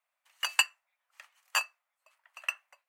Some bottles moving.
Animation, SFX, Hit, Clink